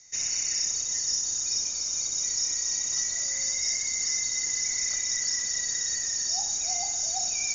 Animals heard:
Goeldi's Antbird, Gray-fronted Dove, Hauxwell's Thrush, Plumbeous Antbird, Plumbeous Pigeon, Rufous-fronted Antthrush, unidentified bird